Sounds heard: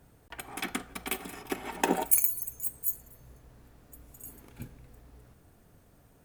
keys jangling, domestic sounds and home sounds